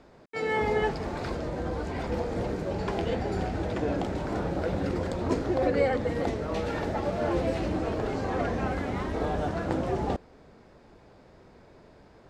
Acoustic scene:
crowded indoor